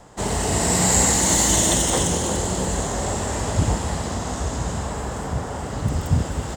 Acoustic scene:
street